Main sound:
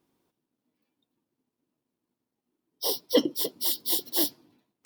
sniff